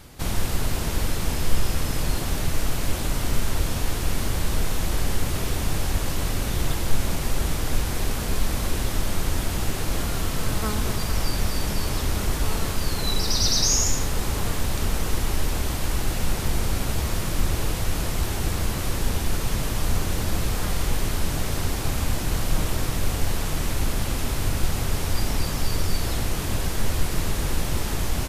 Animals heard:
Black-throated Blue Warbler, Yellow-rumped Warbler